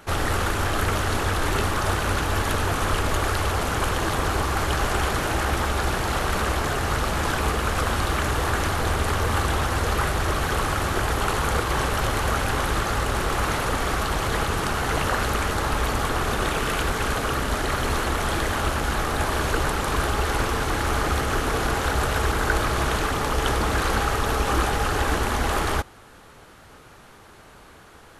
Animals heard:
American Woodcock